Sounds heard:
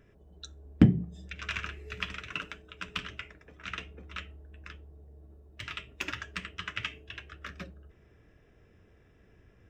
keyboard typing